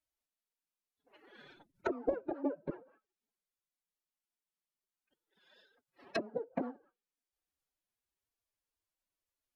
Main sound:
cough